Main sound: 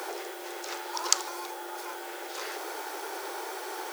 mosquito